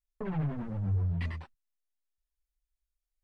Power Down
A powering down sound effect made using Ableton's stock Operator and Analog synths
electronic, slow, shutdown, synth, power, power-down, down, synthesizer, shut-down, off